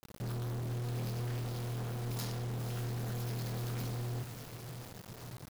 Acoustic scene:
restroom